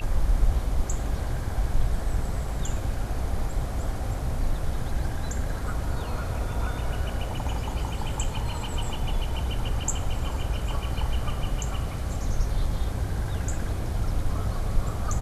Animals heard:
Black-capped Chickadee, Northern Cardinal, Northern Flicker